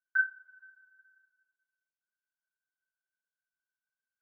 it is a metallic kind of hit from Waldorf blofeld